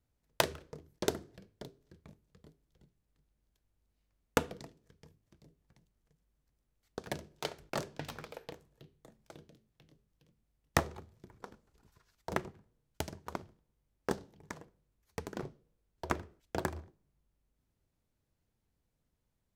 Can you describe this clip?
Dropping a plastic bicycle splatter guard on the floor.
Recorded with Zoom H2. Edited with Audacity.